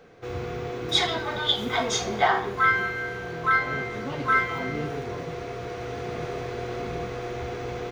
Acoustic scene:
subway